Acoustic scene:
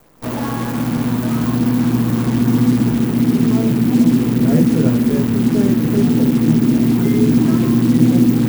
cafe